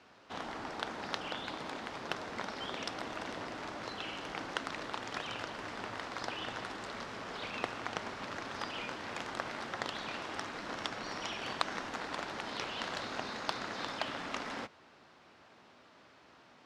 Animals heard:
Black-throated Green Warbler, Ovenbird, Red-eyed Vireo